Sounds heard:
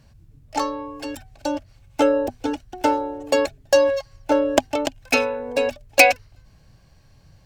plucked string instrument, musical instrument, music